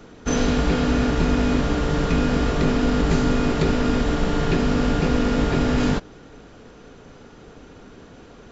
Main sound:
slide rail